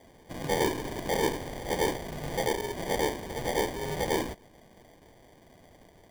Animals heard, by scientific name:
Boana albomarginata